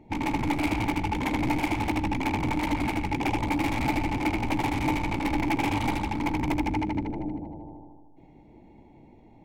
Rhythmic, low pitched noise pulses with vocal formant filtering, reverberant spectral sweep at end.
sci-fi, sound-effect, horror, synth